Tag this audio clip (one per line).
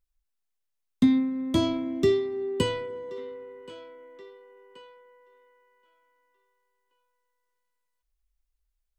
minor
clean-guitar
short
chord